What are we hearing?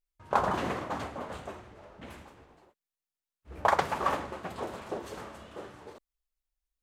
Bowling: Here we have the sounds of a bowling ball hitting the pins in a bowling alley. Not only do you hear the loud crash when contact is being made by the ball but you also hear the pins scatter. There are different variations of the ball hitting the pins to accommodate the user's preferences. They vary in tempo and amplitude. Recorded with the Zoom H6, Rode NTG. Great to add some fun to a soundscape.